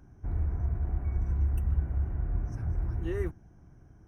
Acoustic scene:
car